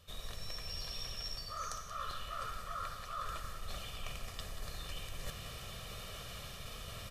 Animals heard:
American Crow, Black-throated Green Warbler, Eastern Wood pewee, Red-eyed Vireo